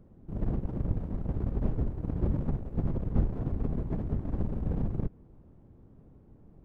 1.This sample is part of the "Noise Garden" sample pack. 2 minutes of pure ambient droning noisescape. Low frequency windy noise.